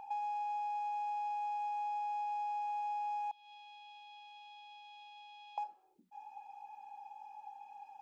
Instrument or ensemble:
renaissance organ